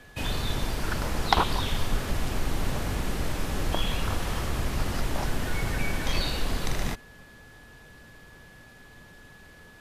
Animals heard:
Blue-headed Vireo, Hermit Thrush